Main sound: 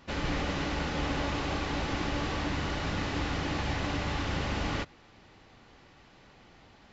fan